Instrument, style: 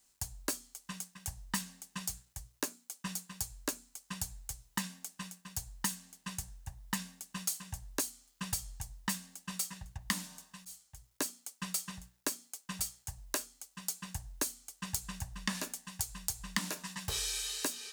drum kit, funk